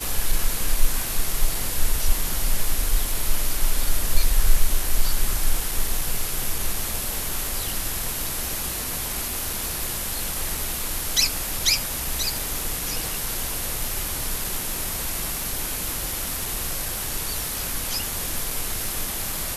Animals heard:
Eurasian Skylark, Hawaii Amakihi, House Finch